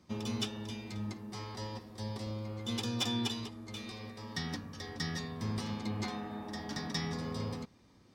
Guitar Strings (1)
acoustics, Guitar, Strings